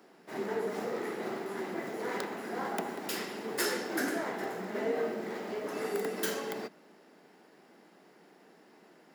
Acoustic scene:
crowded indoor